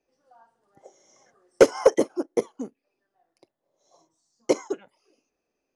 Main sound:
cough